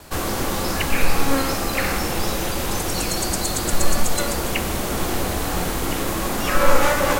Fryers Forest Dawn long version
Recorded near Lake Haridas, Fryers Forest on 23rd February 2012.
cockatoo, forest, birds, atmos, fly, magpie, australia, insect, australian, field-recording, currawong